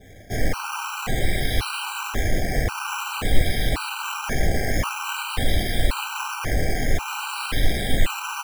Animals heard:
Unknown